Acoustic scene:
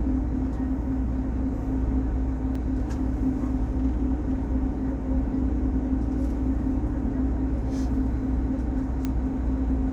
bus